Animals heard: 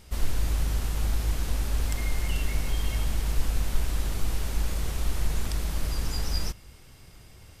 Hermit Thrush, Yellow-rumped Warbler